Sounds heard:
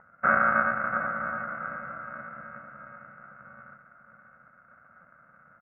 crash cymbal, cymbal, percussion, musical instrument, music